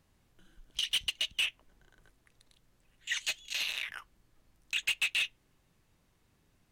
Chipmunk - rodent - rat - squirrel angry or chattering
Sound I couldn't find on here, then realised I've been making it as a kid. so recorded it, and uploaded. not realistic, more in line with cartoony.
animals, chattering, chipmunk, chittering, creature, rodent, small, squirrel